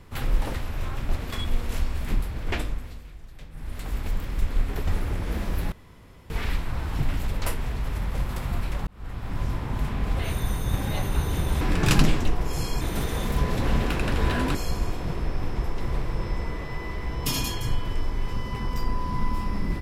Leipzig, Germany, ride with old, rattling tram
They have been a familiar sight and sound since 1969 all around town in Leipzig, Germany: The old Tatra 4D tram cars. Some of them are still in use, though they have been modernized during the 90s.
I regard their rattling and jingling as a decaying sound, as they have to make way for newer trains, which have the advantage of being much quieter, being accessable also for wheelchairs, air-conditioned but at the same time have much less character within their sonic fingerprint. One thing I at the same time value and cringe to is that they even sampled the old trains' characteristic bells for the new ones. At least I simply do not believe that those bells are still real, they sound sterile to my ears.
This recording is a short tram ride. You can hear the tram approaching (the jingle signal at the beginning is that tram entering the station) and I enter the first car. I keep standing next to the middle door, facing driving direction.